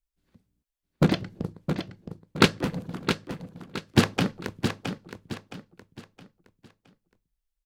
A small stack of books falling off a bench onto the floor. It's been recorded 4 different times in this file.